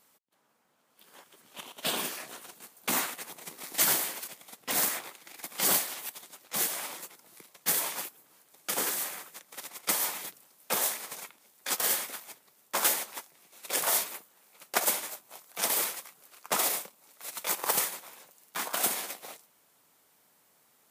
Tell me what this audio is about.
footsteps in snow
Man walking in thaw snow